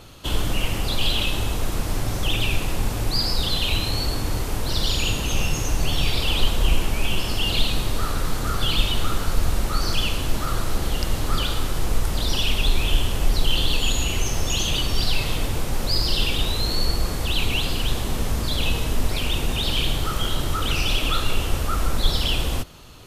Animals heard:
American Crow, Brown Creeper, Eastern Wood pewee, Red-eyed Vireo, Scarlet Tanager